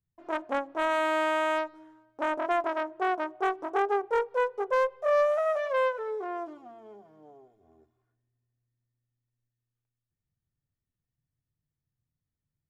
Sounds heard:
brass instrument, musical instrument, music